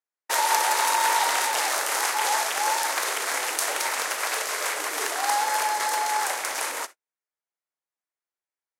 Small audience clapping during amateur production.